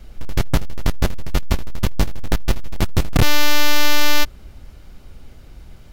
Drumloops and Noise Candy. For the Nose